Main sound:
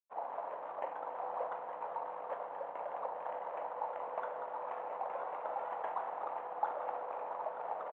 pump